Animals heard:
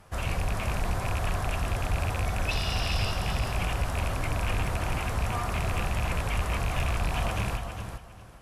Red-winged Blackbird